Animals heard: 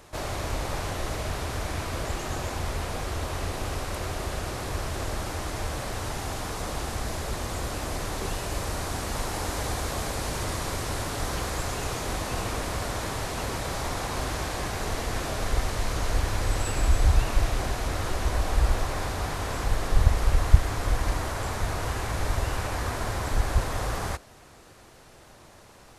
Black-capped Chickadee, Cedar Waxwing